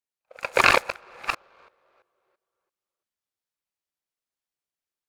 Wood Break
Made of pieces of dry tree.
crackle, crackling, broken